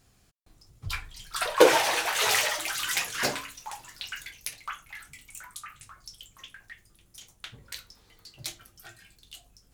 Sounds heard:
bathtub (filling or washing), domestic sounds and home sounds